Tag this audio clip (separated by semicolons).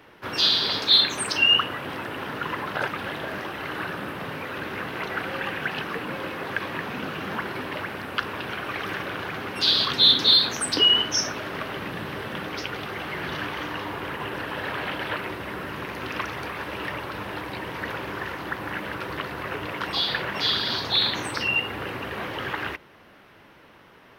melospiza-melodia; sherman-island